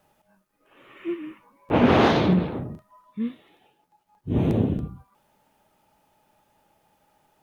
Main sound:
sigh